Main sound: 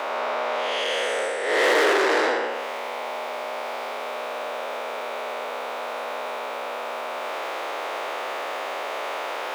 cough